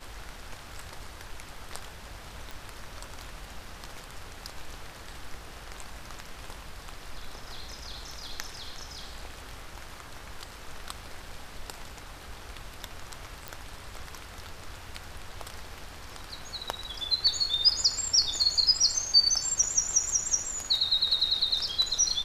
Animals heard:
Ovenbird, Winter Wren